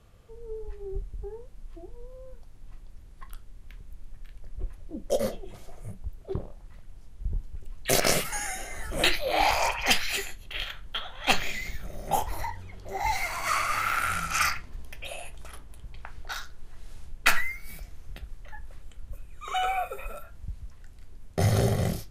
Living room - Atmosphere - Mouth noises & laughing
Recorded in my living room using my Zoom Handy Recorder H4 and it's build in microphone on 29th of May 2007 around 18:00. It starts with the atmosphere in my living room and later I made some smacking noises with my mouth. Listening to those noises made me laugh and listening to my laughing made me laugh even more... normalized and finalized using some plugins within wavelab.